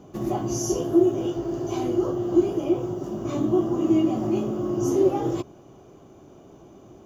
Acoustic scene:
bus